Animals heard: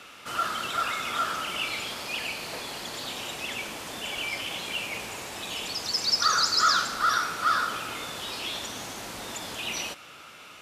American Crow, American Robin, Black-throated Blue Warbler, Blue Jay, Chestnut-sided Warbler, Hairy Woodpecker, Pine Warbler, Red-eyed Vireo